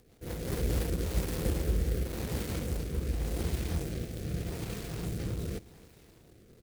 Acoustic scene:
subway